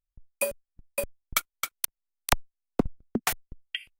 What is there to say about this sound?
jigsaw beats
mish mash mix of hard percussive sounds generated with NI software
beat, bump, drum, static